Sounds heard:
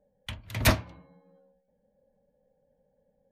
microwave oven, domestic sounds and home sounds